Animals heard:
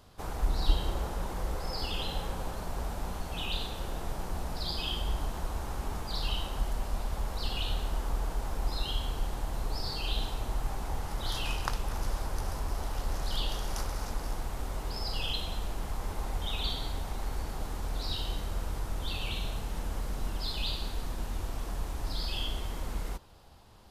Eastern Wood pewee, Red-eyed Vireo